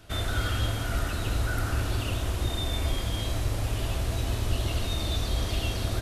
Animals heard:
American Crow, Black-capped Chickadee, Red-eyed Vireo